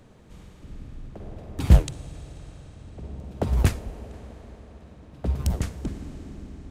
lazer tennis
futuristic tennis game
tennis, sport